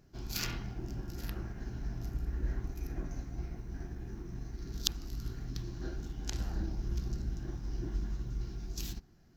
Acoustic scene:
elevator